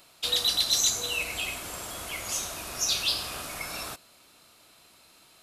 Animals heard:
Gray Catbird, Red-winged Blackbird